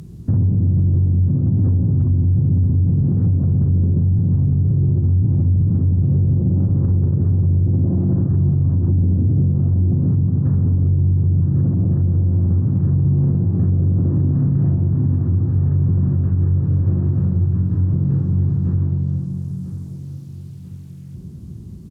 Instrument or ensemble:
timpani